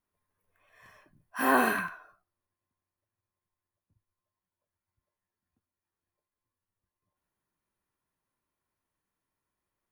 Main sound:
sigh